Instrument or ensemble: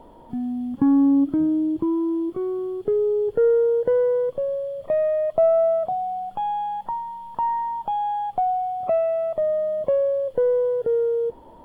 electric guitar